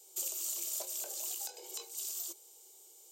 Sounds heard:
cutlery dishes, running water